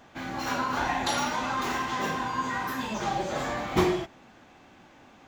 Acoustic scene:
cafe